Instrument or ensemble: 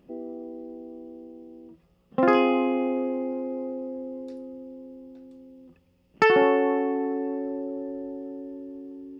electric guitar